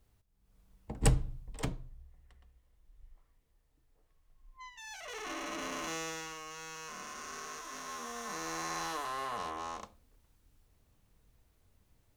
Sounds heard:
slam, door, domestic sounds and home sounds